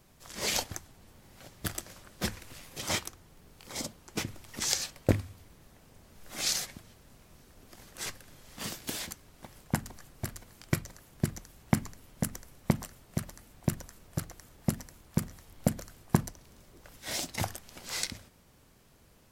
soil 17b boots shuffle tap
Shuffling on soil: boots. Recorded with a ZOOM H2 in a basement of a house: a wooden container placed on a carpet filled with soil. Normalized with Audacity.